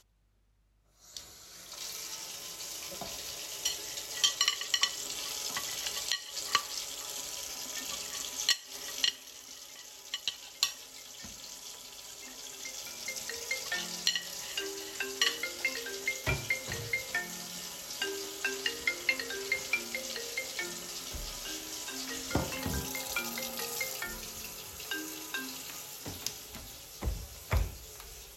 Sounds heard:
cutlery dishes, phone ringing, running water